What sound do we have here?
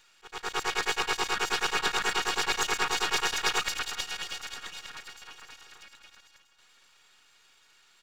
A bionic man-like effect
Created in QTractor with Calf organ and C* Scape stereo delay.
Processed in Audacity to speed up velocity, added a tremolo inverse sawtooth effect, and tremolo sawtooth effect to increase ducking at a frequency, and added fade in and out.
This is probably closer to the original.
slowmotion, slow, bionic, jump, motion, air